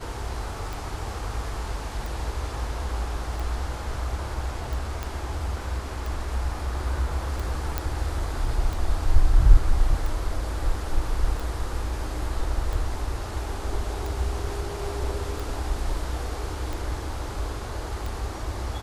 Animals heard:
Song Sparrow